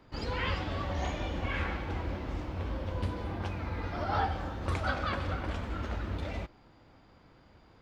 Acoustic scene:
park